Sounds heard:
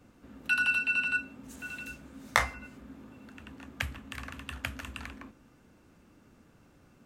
keyboard typing, phone ringing